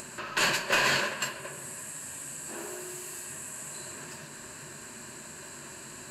Make these metal pieces move
field-recording, machinery, metal-movements, factory, industry